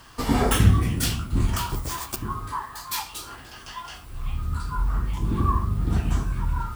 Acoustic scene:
elevator